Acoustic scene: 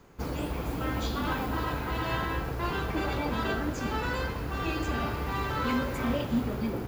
subway station